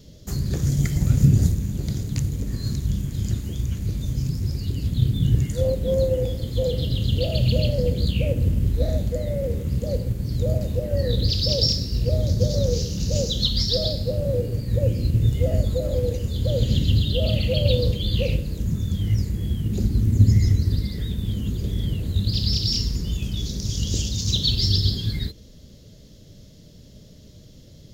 Birds in forest
birds forest spring bird nature field-recording birdsong